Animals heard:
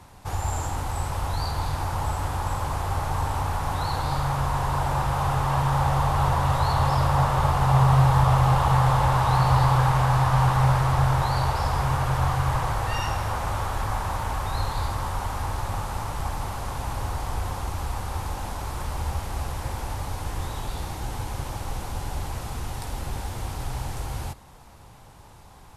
Blue Jay, Eastern Phoebe, Yellow-bellied Sapsucker